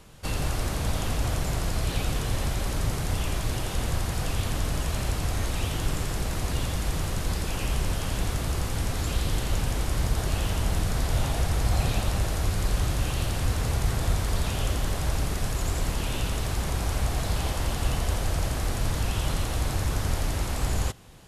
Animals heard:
Red-eyed Vireo